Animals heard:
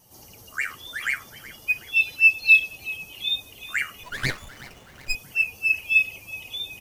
Slate-colored Boubou, Sulphur-breasted Bushshrike